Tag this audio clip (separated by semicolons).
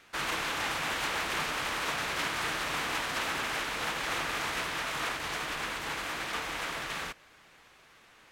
field-recording; nature